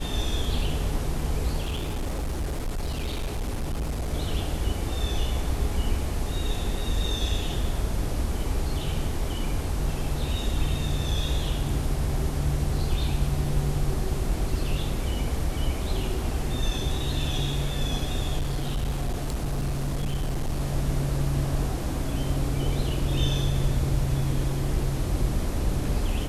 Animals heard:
Blue Jay, Red-eyed Vireo